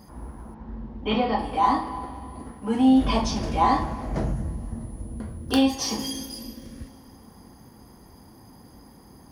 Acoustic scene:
elevator